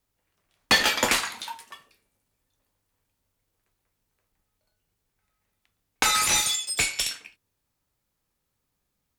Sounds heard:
shatter, glass